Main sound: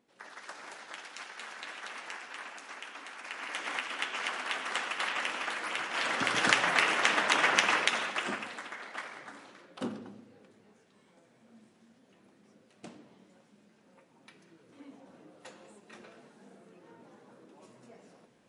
clapping